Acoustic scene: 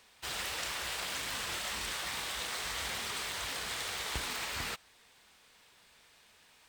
park